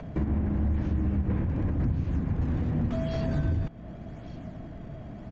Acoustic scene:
bus